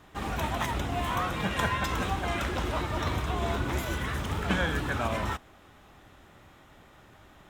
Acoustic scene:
park